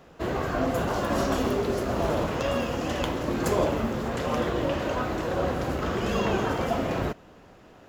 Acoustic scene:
crowded indoor